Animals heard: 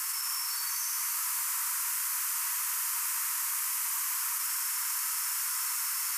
Black-throated Green Warbler